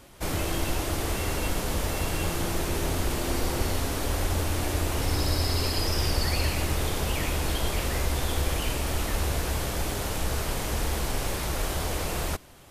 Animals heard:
American Robin, Common Raven, Orange-crowned Warbler, Red-breasted Nuthatch